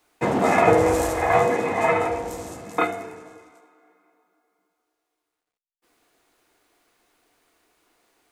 small-perussion sounds, pitched very low combined with noise and some fx. enjoy.
air, athmo, deep, drone, effect, high-resolution, scifi, sfx, wired